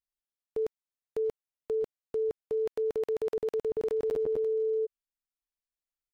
A beeping noise, with long pauses in between beeps at first, then shorter and shorter until a continuous beep... could be used like a timebomb i guess
time, beeping, timebomb, bomb, beep, beeps